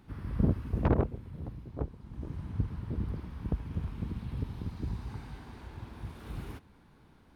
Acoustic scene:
residential area